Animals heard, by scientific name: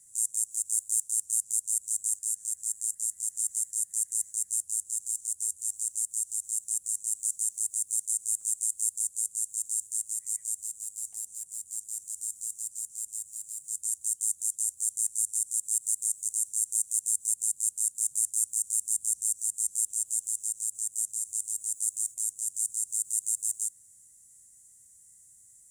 Diceroprocta texana